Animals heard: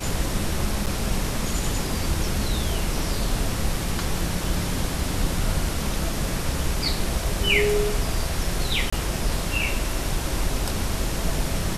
Streaked Saltator, White-tipped Dove